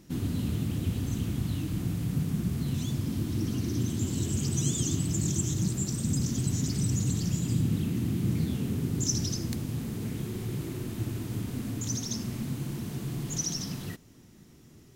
20170226 plane.overheading.scrub
An airplane overheads the scrub, with insects buzzing and birds singing in background. Recorded near Arroyo de Rivetehilos (Donana National Park, S Spain) using Audiotechnica BP4025 > Shure FP24 preamp > Tascam DR-60D MkII recorder